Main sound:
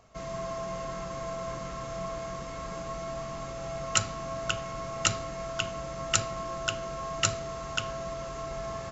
valve